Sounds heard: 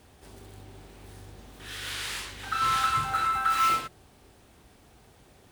phone ringing, window open close